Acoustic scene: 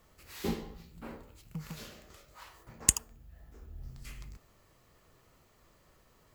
elevator